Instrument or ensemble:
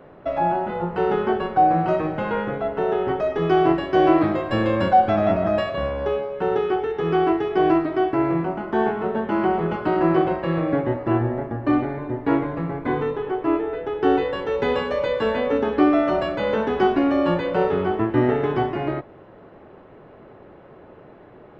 solo piano